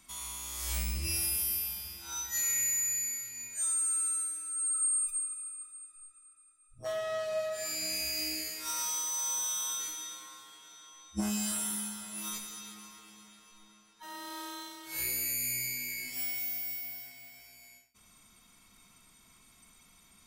ambienta-soundtrack heishere-nooil
a digital scape from the "Ambienta" soundtrack, chapter 3
ambience, ambient, annoying, atmosphere, cinematic, contemporary, digital, disturbance, effect, experiment, extreme, feedback, film, fx, heavy, movie, scoring, scream, sound-effect, soundesign, suffer, sweep, synth, synthesizer, theatre